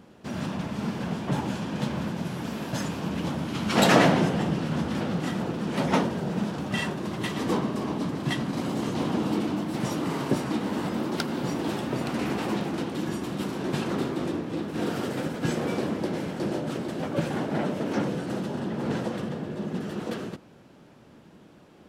Freight train stops
The freight train moves slowly and stops.
ambience, noise, recorder, stops, train